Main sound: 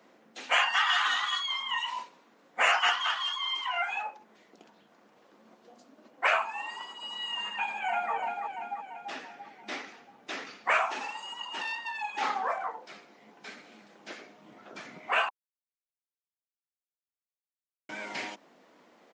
crying